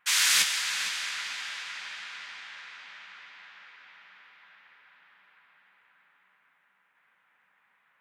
trance noise rise, reverse crush
revers crush delay, without first hit.